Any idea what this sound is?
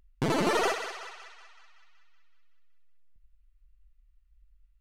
Synth chiptune 8 bit ui interface 2
8, interface, ui, bit, chiptune